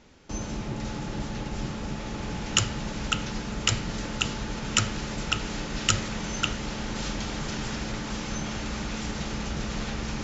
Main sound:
valve